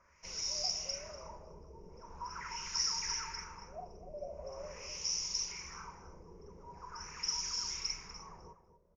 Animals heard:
Forest Elaenia, Plumbeous Pigeon, Pygmy Antwren, Thrush-like Wren, Undulated Tinamou, unidentified bird